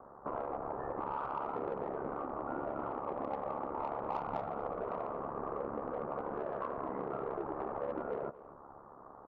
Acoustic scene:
subway station